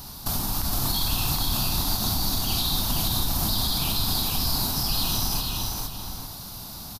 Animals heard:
Black-throated Blue Warbler, Ovenbird, Red-eyed Vireo